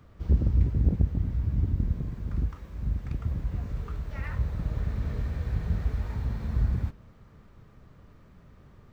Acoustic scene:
residential area